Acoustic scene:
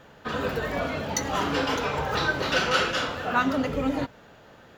crowded indoor